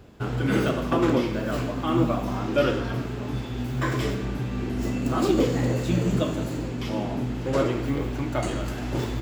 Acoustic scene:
cafe